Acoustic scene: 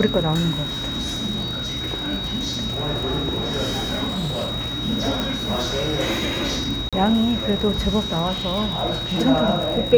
crowded indoor